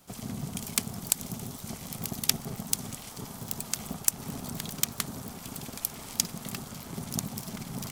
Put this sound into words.
Recorded with an ME66 during my camping trip to Pender Island in 2010. A medium sized camp fire with lots of pops and hisses.